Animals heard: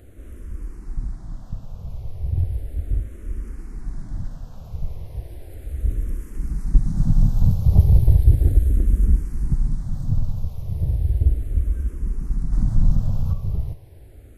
Canada Goose